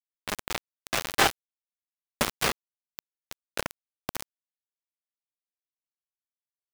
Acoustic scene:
crowded indoor